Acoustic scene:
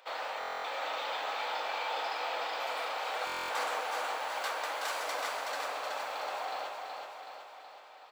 elevator